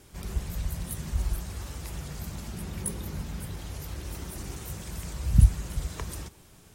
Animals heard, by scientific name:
Pholidoptera griseoaptera